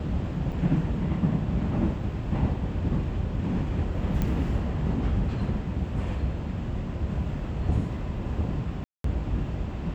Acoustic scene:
subway